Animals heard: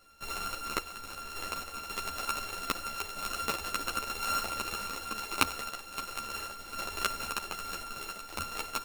Iiwi, Red-billed Leiothrix